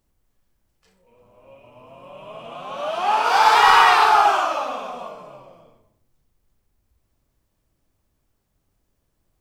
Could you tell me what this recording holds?
Men screaming
Recorded with a Zoom H2 in an auditorium with low reverberation.
A class of approx. 30 - 40 young men using their voice. Starting softly then slowly gaining power and after the climax decreasing their volume again.
screaming, group, voice, men